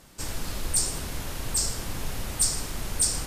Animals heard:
Eastern Chipmunk